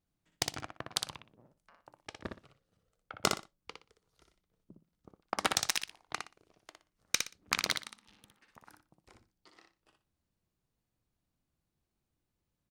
Crushing Pop Bottle
Crushing a plastic soda bottle.
plastic, crush, soda, trash, junk, garbage, pop, bottle